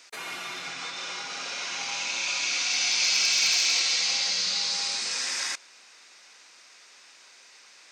presented in doubly
sounds again like a musical logo for a film. cinematic, witch-house-.y
distorted, threatening, backwards, sound, synthetic, distortion, logo, found